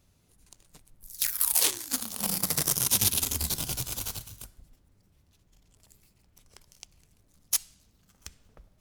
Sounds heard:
packing tape and duct tape, tearing, domestic sounds and home sounds